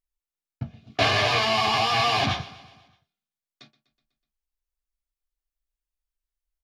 Dist skrik
A scream with distortion